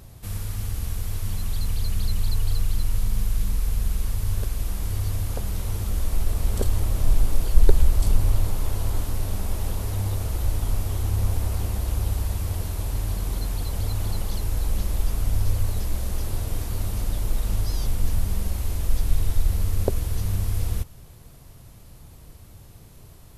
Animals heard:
Hawaii Amakihi